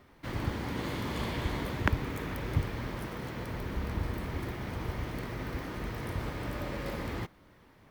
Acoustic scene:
residential area